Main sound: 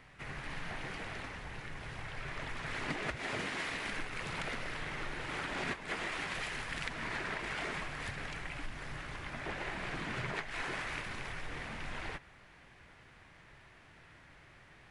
waves